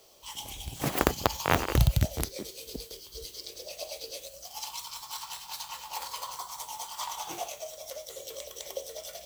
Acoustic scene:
restroom